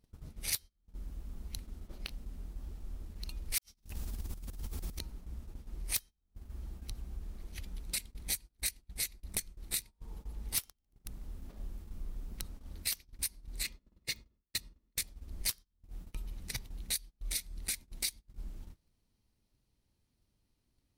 cigarette lighter
Lights several times, including flint wheel turns to try to get the flint crackling sound.